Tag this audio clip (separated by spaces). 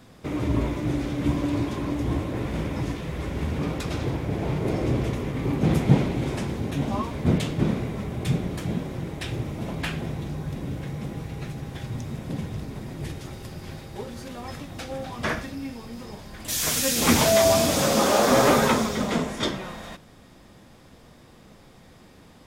announcement bags beeps bow-road bromley-by-bow close district district-line doors field-recording london london-underground metro mile-end open richmond station stepney-green subway train tube tube-station tube-train underground voice whitechapel